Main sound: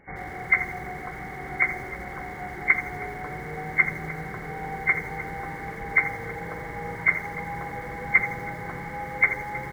valve